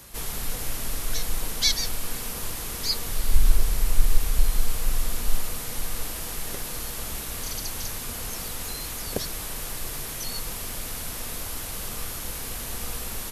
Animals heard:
Hawaii Amakihi, Warbling White-eye